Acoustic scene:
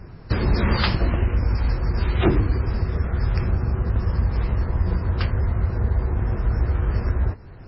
elevator